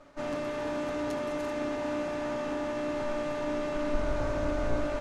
Machine Whirring
Some machine recorded through a grate in the ground.
binaural, hum, industrial, machine